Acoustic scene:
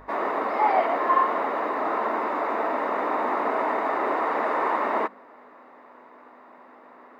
street